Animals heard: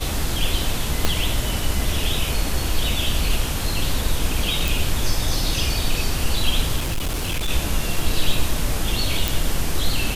Indigo Bunting, Red-eyed Vireo